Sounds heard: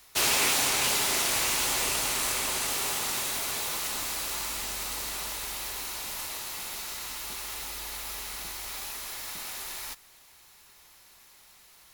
hiss